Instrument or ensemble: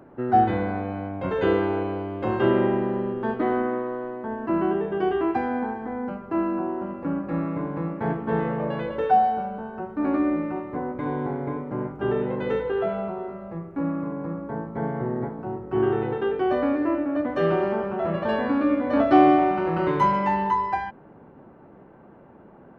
solo piano